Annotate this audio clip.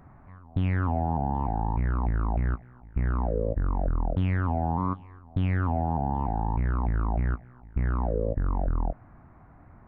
gl-electro-bass-loop-002
This loop is created using Image-Line Morphine synth plugin